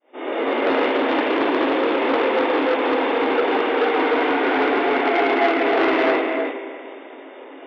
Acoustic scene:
subway station